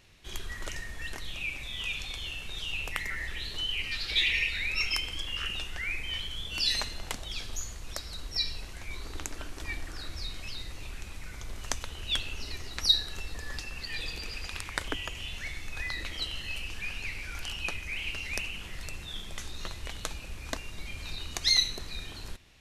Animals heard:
Apapane, Chinese Hwamei, Hawaii Amakihi, Iiwi, Omao